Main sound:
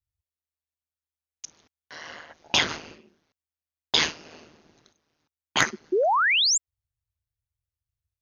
cough